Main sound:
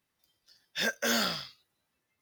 throat clearing